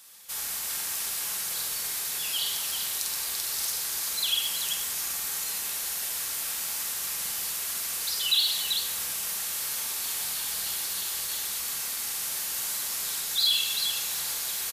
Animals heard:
Common Yellowthroat, Ovenbird, Red-eyed Vireo